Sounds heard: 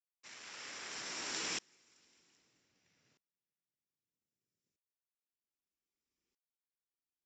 explosion